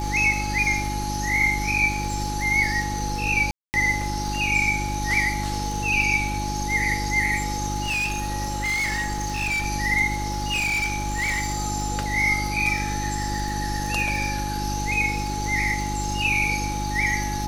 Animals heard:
Black-billed Thrush, Black-faced Antthrush, Buff-throated Woodcreeper, Undulated Tinamou